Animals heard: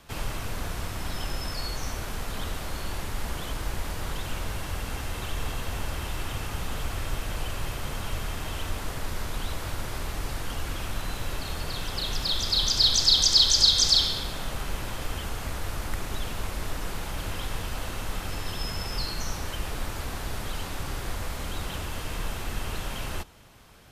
Black-throated Blue Warbler, Black-throated Green Warbler, Ovenbird, Red-eyed Vireo, White-breasted Nuthatch